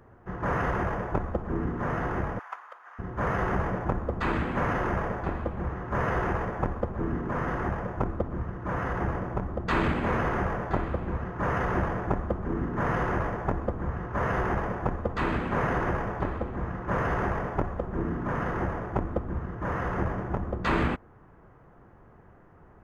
atmospheric drums for layering